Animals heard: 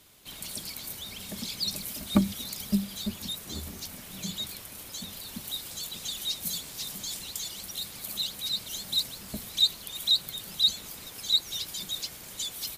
Red-billed Firefinch